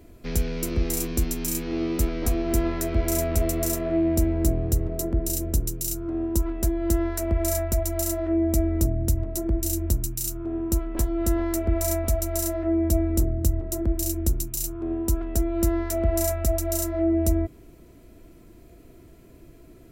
Atmospheric eerie song
This song is perfect for suspense and creepy projects
music, Scary, song